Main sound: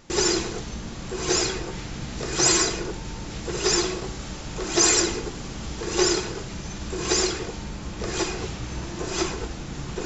slide rail